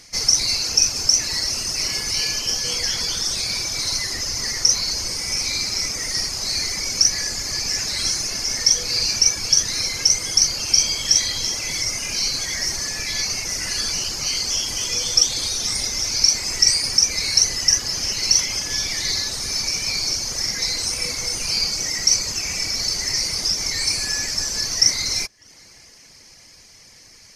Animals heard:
Dusky-throated Antshrike, Ferruginous Pygmy-Owl, Hauxwell's Thrush, Plain-winged Antshrike, unidentified bird